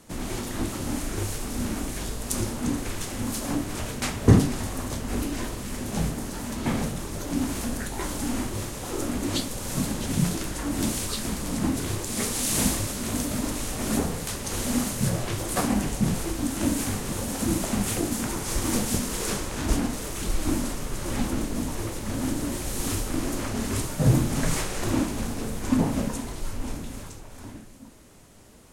recorded with a olympus LS-11 in a barn
horse, barn